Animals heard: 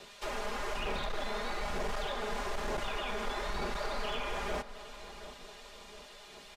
Hermit Thrush, Red-eyed Vireo